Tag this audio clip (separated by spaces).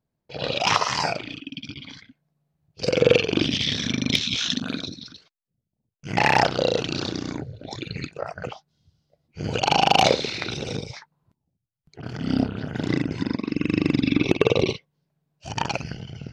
monster beast growl hound animal snarl